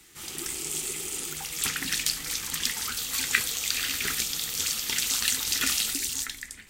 Washing hands 01
Washing hands with soap for more than 20 seconds. Recorded with a Blue Yeti.